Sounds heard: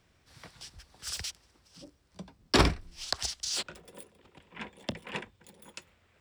door open close, footsteps, keychain